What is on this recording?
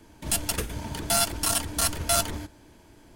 Cashier,Receipt,Servo
Servo from a cafe cashier machine
Recorded with an h4
cashier, servo